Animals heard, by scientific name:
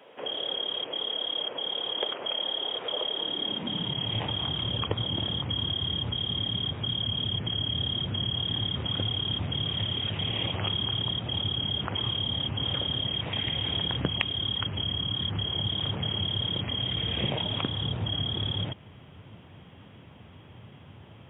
Oecanthus pellucens